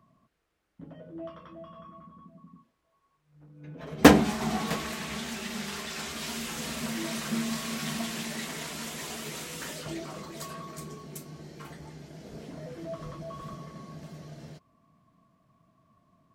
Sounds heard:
phone ringing, running water, toilet flushing